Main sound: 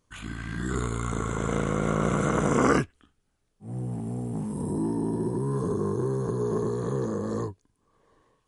shout